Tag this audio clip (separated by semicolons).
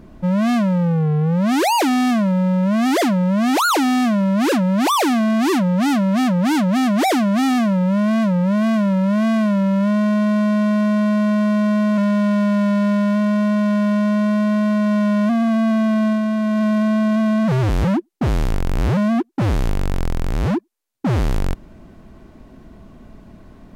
analog; feedback-loop; wave